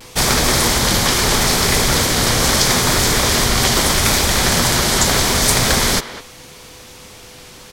Summer storm montage. Rain and thunder. Midwest, USA. Zoom H4n, Rycote Windjammer